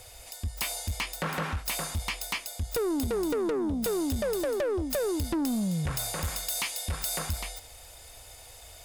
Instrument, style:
drum kit, latin